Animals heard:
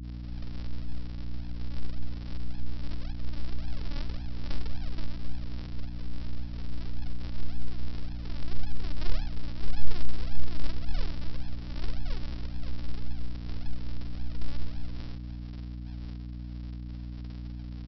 Hawaiian Petrel